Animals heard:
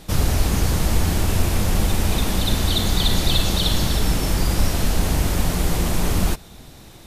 Black-throated Green Warbler, Ovenbird